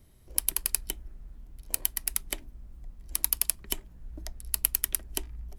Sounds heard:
camera, mechanisms